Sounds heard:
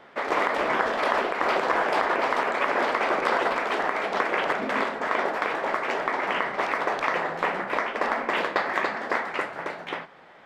applause, human group actions